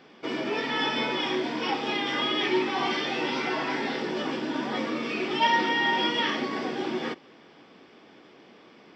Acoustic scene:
park